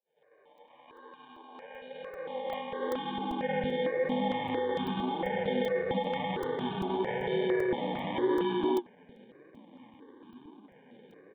That One Night On Hoth
A loop created by using free VST instruments and analog delays, great for ambient scapes.
Creepy, Loop, Ambience, Atmosphere, Ambient, StarWars, Horror, Amb